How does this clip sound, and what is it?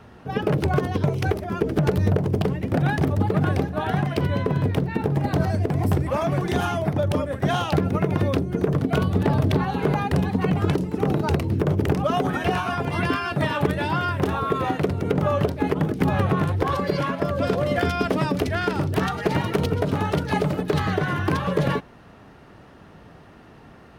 Traditional music from Uganda, Buganda kingdom
Here is a song I recorded while staying at the Dewe Project in Uganda. It was performed as a song and dance in traditional dress with a group from the village.
buganda, buganda-kingdom, vocal